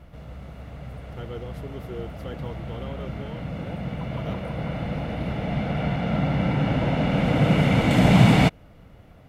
train passing High Quality Surround
freighttrain passes by recorded with H2n sourround M/S and XY layered.